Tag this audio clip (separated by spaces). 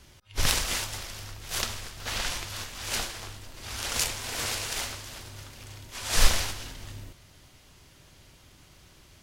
bush bushes noise shrubbery